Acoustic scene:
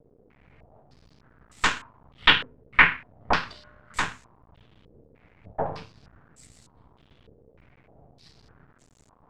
kitchen